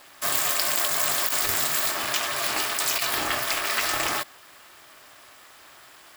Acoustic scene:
restroom